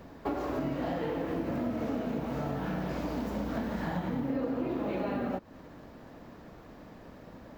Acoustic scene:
crowded indoor